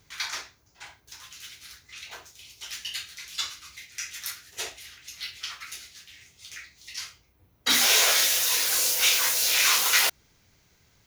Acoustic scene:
restroom